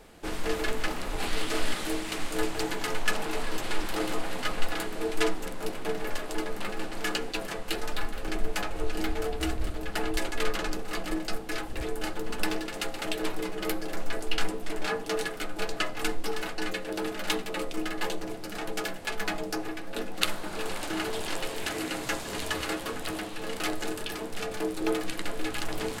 rain through rainwater down pipe. Tbilisi, Georgia Tascam DR-40x
water, city, ambient, pipe, rain, down-pipe, field-recording, rainwater